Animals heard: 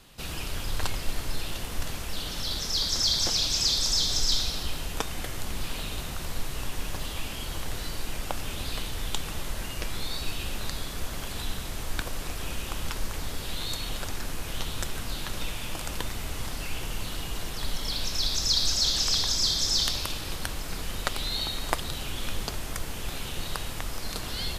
Hermit Thrush, Ovenbird, Red-eyed Vireo